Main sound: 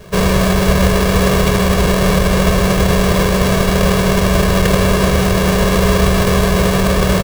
pump